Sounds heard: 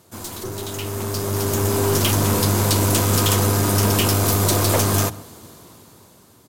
microwave, phone ringing, running water